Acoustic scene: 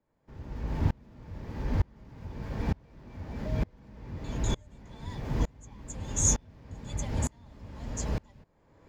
car